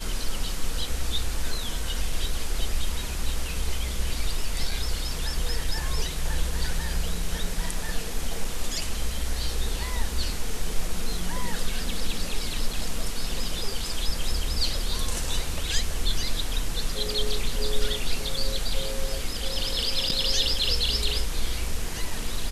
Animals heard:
Chinese Hwamei, Hawaii Amakihi, House Finch